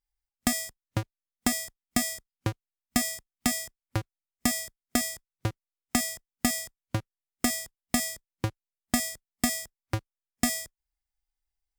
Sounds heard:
keyboard (musical), musical instrument, music